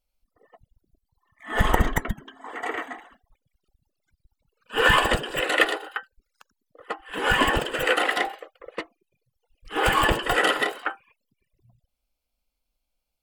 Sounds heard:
engine